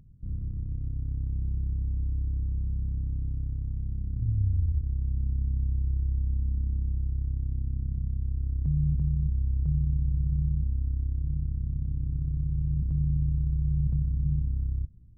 spooky ambience 1
A scary or dark ambient sound. Made in FL Studio with 3x Osc and SimSynth.
ambience, ambient, atmosphere, background, creepy, drone, horror, scary, synth